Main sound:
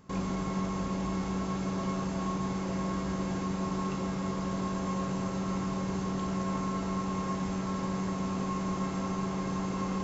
pump